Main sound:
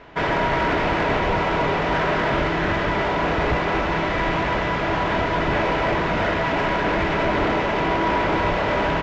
fan